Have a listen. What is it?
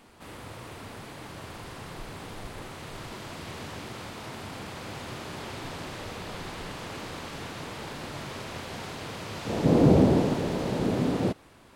The sound of a distant thunderstorm. Please write in the comments where you used this sound. Thanks!
clouds, electricity, field-recording, lightning, nature, noise, phenomena, rain, rumble, sparks, storm, Thunder, thunderstorm, weather